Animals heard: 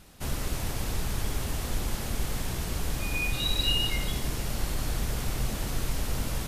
Hermit Thrush